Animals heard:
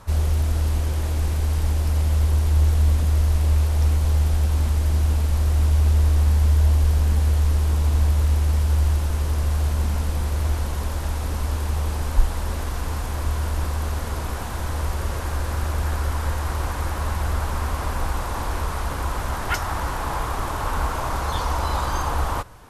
unidentified bird